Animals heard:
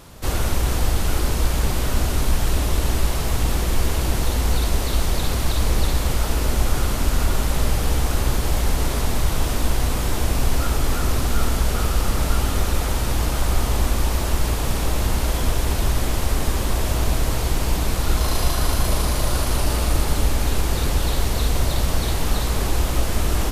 American Crow, Ovenbird, Red Squirrel